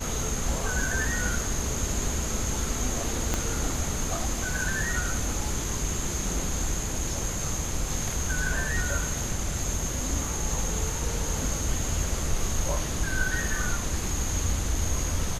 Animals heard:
Long-tailed Manakin